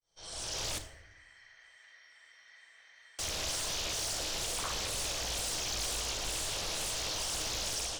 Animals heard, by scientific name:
Phyllomedusa distincta